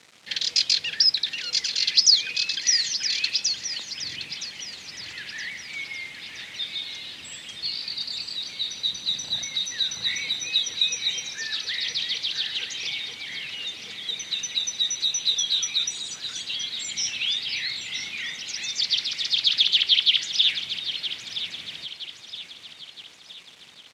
lots of birds singing early in the morning near Bernabe House (Carcabuey, Spain). Sennheiser ME66+MKH30 into Shure FP24, recorded in Edirol R09, decoded to M/S stereo with Voxengo free VST plugin
south-spain, spring, nature, field-recording, birds